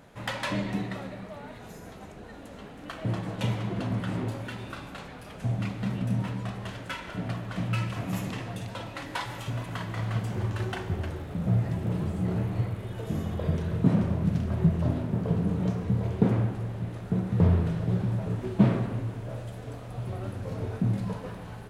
Entre conversaciones y tambores, la gente se va retirando pacificamente. De a poco se arma una batucada corta que se aleja.